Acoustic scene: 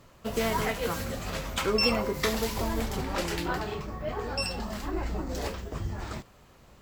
crowded indoor